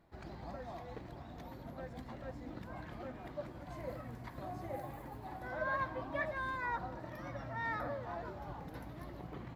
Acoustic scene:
park